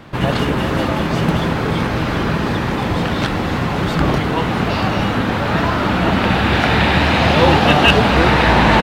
Traffic AMB-T001 - hamilton ontario
traffic ambience made in hamilton ontario in january 2023